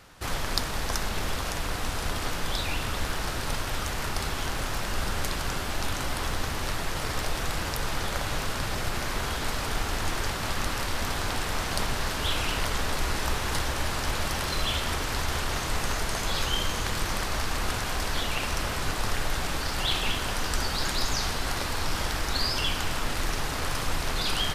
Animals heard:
Black-and-white Warbler, Chestnut-sided Warbler, Red-eyed Vireo